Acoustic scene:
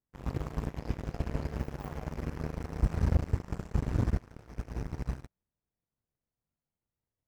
street